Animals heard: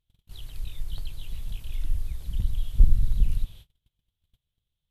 Eurasian Skylark